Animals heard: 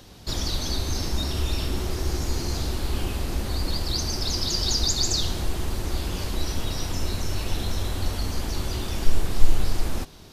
Chestnut-sided Warbler, Indigo Bunting